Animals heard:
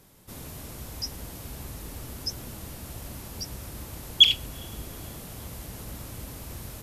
White-crowned Sparrow